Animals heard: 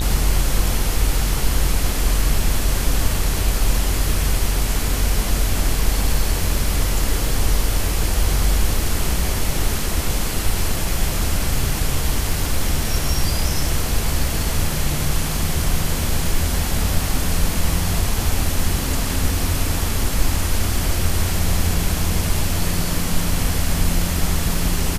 Black-throated Green Warbler